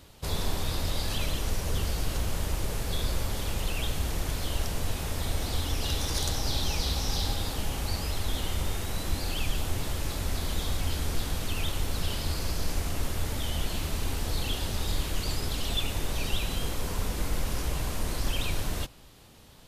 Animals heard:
Black-throated Blue Warbler, Eastern Wood pewee, Ovenbird, Red-eyed Vireo